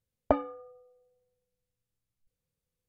hit - peanut can 01
Striking an empty can of peanuts.
crashed, canister, whacked